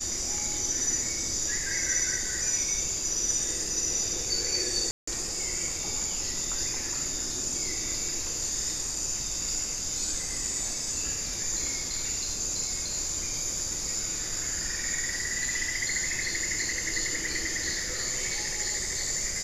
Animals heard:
Cinnamon-throated Woodcreeper, Hauxwell's Thrush, Screaming Piha, Solitary Black Cacique, Spot-winged Antshrike